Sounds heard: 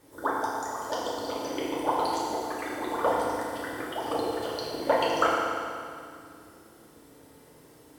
liquid